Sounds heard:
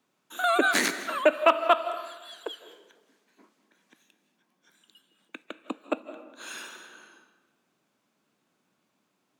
laughter, human voice